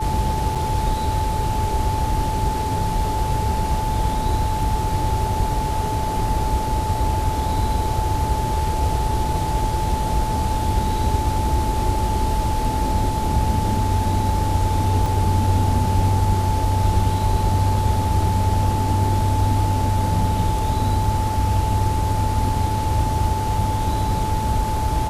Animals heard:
unidentified bird